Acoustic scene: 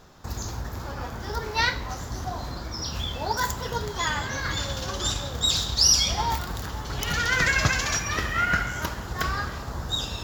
park